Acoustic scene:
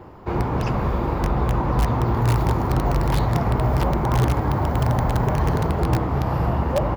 park